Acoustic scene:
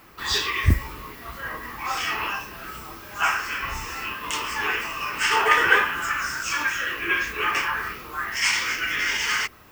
crowded indoor